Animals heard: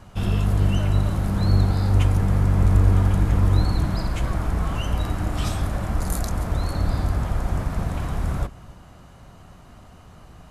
Common Grackle, Eastern Phoebe, Red-winged Blackbird